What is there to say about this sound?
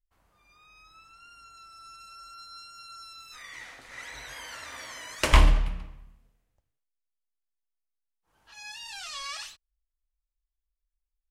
FX Closing Sqeezing Wooden Door
A nice sounding door in an house in Brussels
close, closing, door, doors, open, shut, slam, squeeze, squeezing, wooden